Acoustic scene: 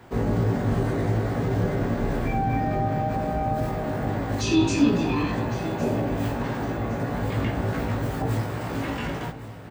elevator